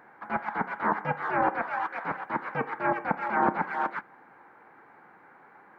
Wierd Loop 006 120bpm
Loops created by cut / copy / splice sections from sounds on the pack Ableton Live 22-Feb-2014.
These are strange loops at 120 bpm. Hopefully someone will find them useful.
loop, rhythmic, delay, strange, 120bpm, seamless-loop, synthesized, synthetic, echo, loopable